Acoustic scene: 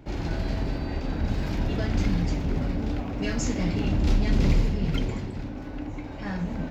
bus